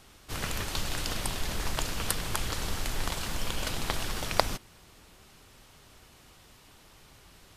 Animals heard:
Black-throated Green Warbler